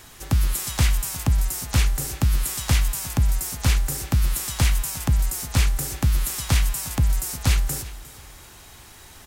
clubgroove1-4 bars
The sound are being made with VST Morphine,Synplant,Massive and toxic biohazzard.
club, dance, Glubgroove, house, loop, music, samples, techno, trance